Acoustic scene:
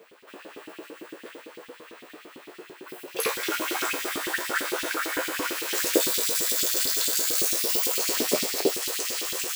kitchen